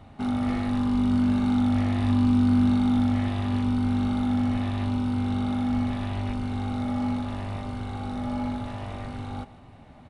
STE-017-ceilingfan
Interesting sounding ceiling fan from a hotel room in Lucknow, India. The mics are moved in relation to it during the recording leading to changes in tone.
Also some background sound of glass bracelets being arranged; I did ask my sister if she could be quiet for a minute, but these cut through from the next room. Such is life :)
Unprocessed recording from Zoom H2 built-in mics (probably in the more directional mode).
fan, mechanical, rhythmic, machine